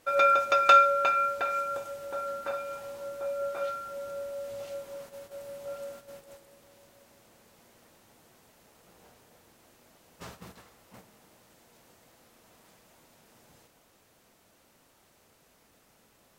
a percussed ceramic bowl